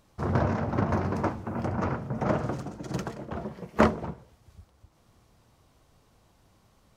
Recycle Bin Roll Stop Plastic Wheel Cement 3
cement, roll